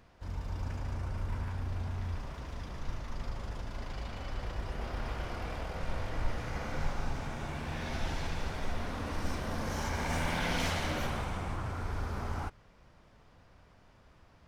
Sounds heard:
vehicle